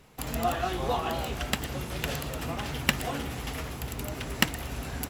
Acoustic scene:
crowded indoor